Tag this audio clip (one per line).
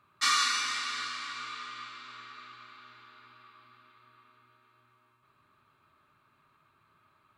china
cymbal
drum
heavy
kit
metal
octagon
rockstar
tama